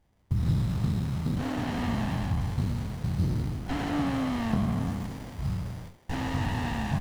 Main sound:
sigh